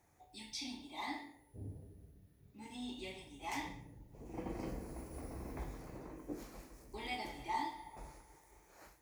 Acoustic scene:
elevator